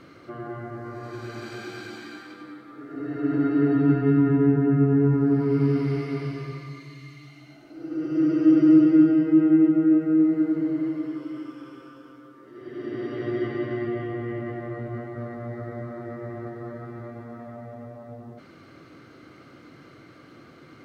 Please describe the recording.
A horror sound for as a sound effect. I played smoke on the water on my guitar, recorded it and edited it in audacity. I reversed the audio, tuned the sound lower and speeded it up. This was the result, a creepy horror suspense sound.
ambient, anxious, creepy, evolving, film, freaky, haunted, horror, phantom, scary, soundtrack, spooky, suspense, terrifying